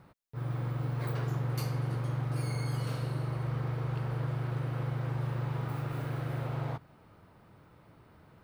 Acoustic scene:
elevator